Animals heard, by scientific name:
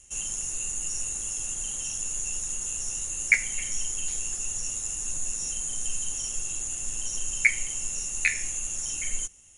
Pithecopus azureus